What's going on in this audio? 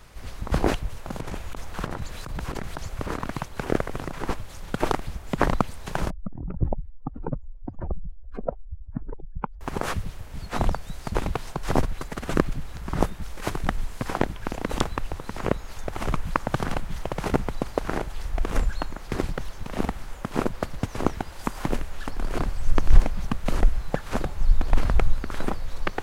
long walk on the snow
Recordered on zoom h1n man is walking on the snow road in freezing day
freezing, man, snow, walking